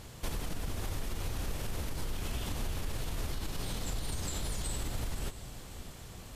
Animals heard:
Blackburnian Warbler, Ovenbird